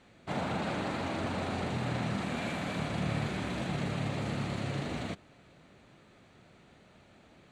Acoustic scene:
street